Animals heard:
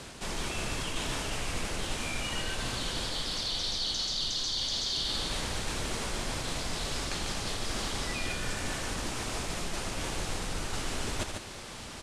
Ovenbird, Scarlet Tanager, Wood Thrush